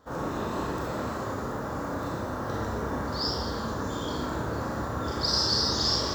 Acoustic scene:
park